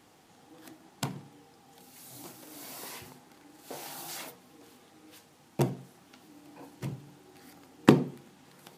Poner manos en mesa de madera
Table, Wood, Hands